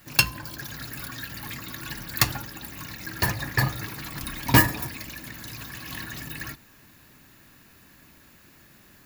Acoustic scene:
kitchen